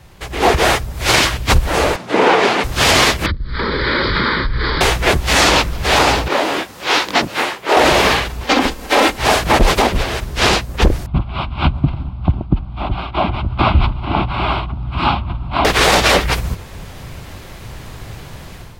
shuffling in tennis shoes on carpet
Two people working quietly on carpet while wearing tennis shoes.